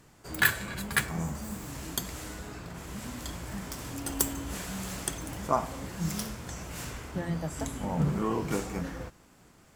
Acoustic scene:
restaurant